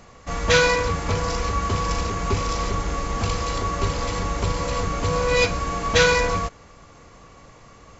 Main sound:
slide rail